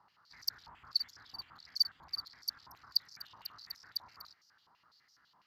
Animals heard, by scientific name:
Gryllus veletis